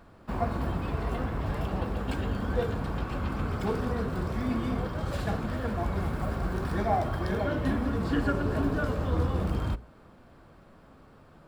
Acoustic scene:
park